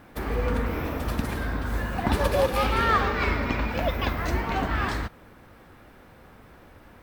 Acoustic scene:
park